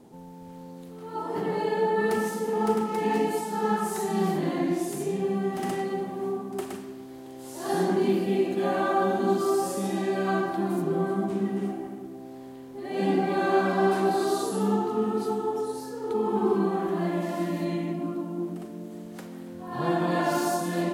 Canto monjas monasterio de Quilvo Chile
canto, Chile, Gregorian, hermanas, monasterio, monjas, quilo, singers